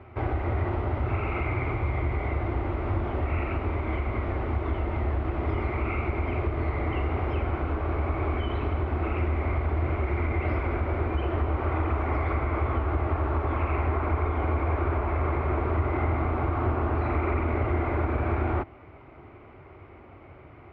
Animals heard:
unidentified bird